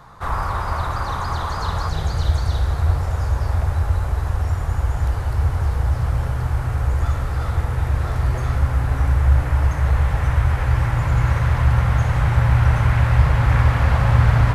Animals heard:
American Crow, Ovenbird, unidentified bird